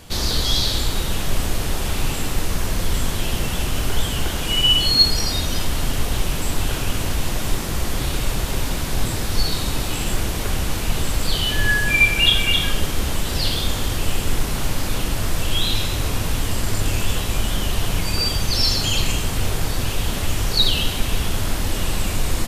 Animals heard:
Blue-headed Vireo, Hermit Thrush, Ovenbird, Red-eyed Vireo, Scarlet Tanager